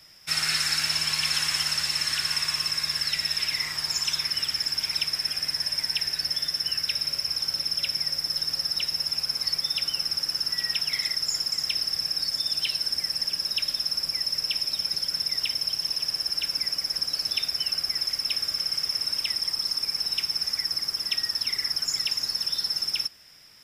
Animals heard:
African Bare-eyed Thrush, Gray Wren-Warbler